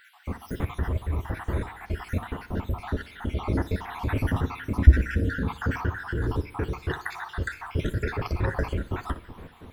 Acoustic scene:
residential area